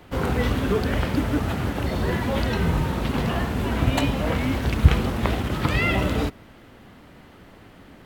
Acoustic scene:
park